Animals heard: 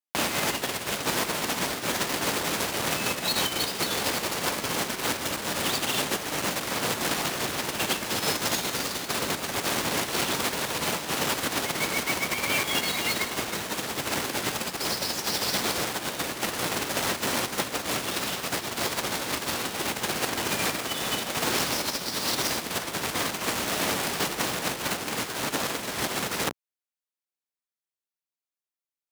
Chestnut-sided Warbler, Hermit Thrush, Ovenbird, Pileated Woodpecker, Red-eyed Vireo